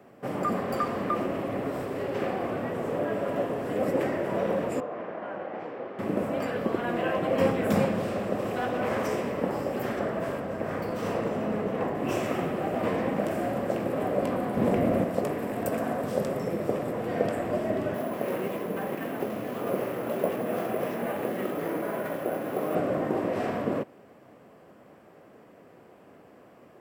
Ambience of the arrivals area in an airport. Recorded with the Marantz PMD 661 MKII internal stereo mics.
ambient, people, soundscape, airport, terminal, general-noise, field-recording, ambience, aeropuerto, ambiance, atmosphere, arrivals